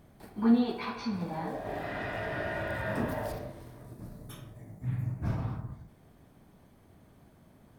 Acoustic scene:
elevator